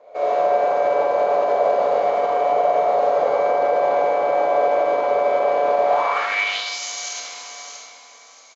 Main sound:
pump